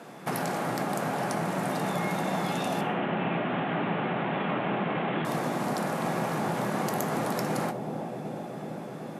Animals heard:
Blue Jay